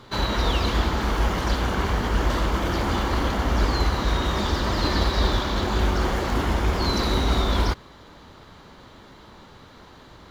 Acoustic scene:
park